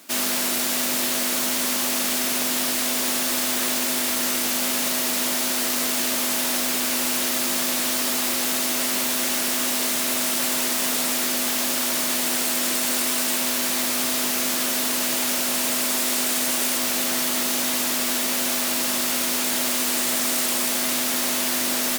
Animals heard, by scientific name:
Chorthippus biguttulus